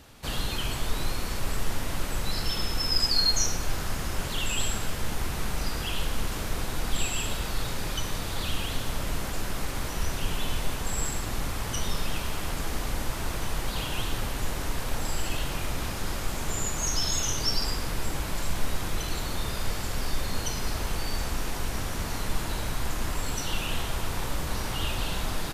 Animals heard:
Black-throated Green Warbler, Brown Creeper, Eastern Wood pewee, Red-eyed Vireo, Rose-breasted Grosbeak, Winter Wren